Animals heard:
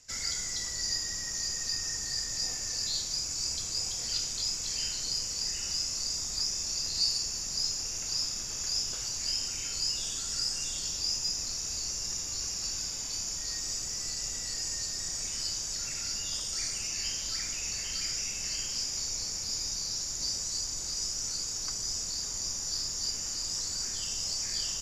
Black-faced Antthrush, Buff-breasted Wren, Rufous-fronted Antthrush